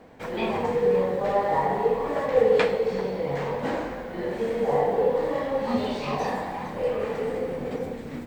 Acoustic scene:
elevator